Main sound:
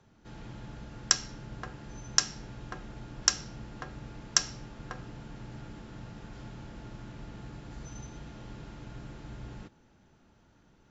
valve